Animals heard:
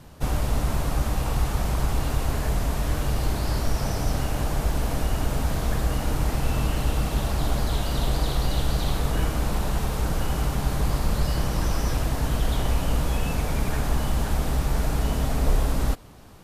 Northern Parula, Ovenbird, Purple Finch, Red-winged Blackbird